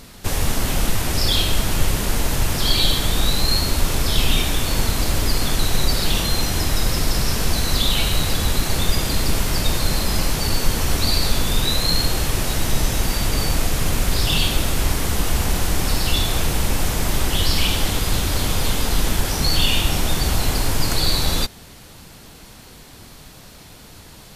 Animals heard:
Black-throated Green Warbler, Eastern Wood pewee, Ovenbird, Red-eyed Vireo, Winter Wren